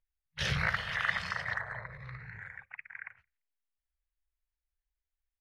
An ogre like beast
beast, beasts, creature, creatures, creepy, growl, growls, horror, monster, noises, processed, scary